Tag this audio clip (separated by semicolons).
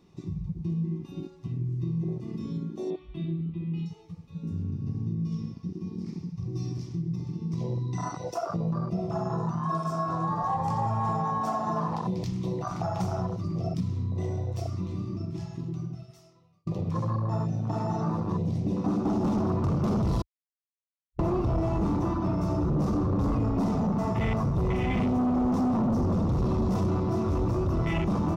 Galaxy-Nexus; rumble; concert; live-record; phone-record; Boris-Grebenshikov; wheeze; Grebenshikov; live